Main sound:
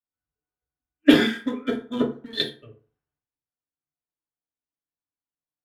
cough